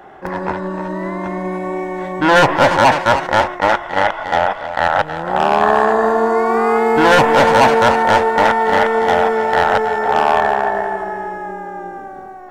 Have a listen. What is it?
moan7 ECHO TRIPLE DEMON CACKLE
moan 7 has a blend of moaning pitches with a demon cackle, blended and edited in audiocity by Rose queen of scream.